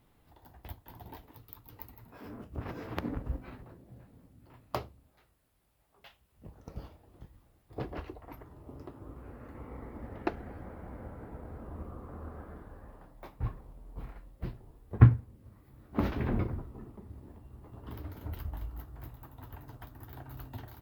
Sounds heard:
footsteps, keyboard typing, light switch, window open close